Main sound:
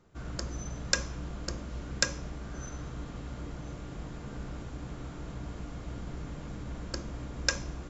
valve